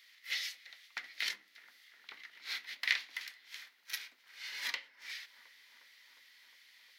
the sound of feel scraping the stairs of a house in london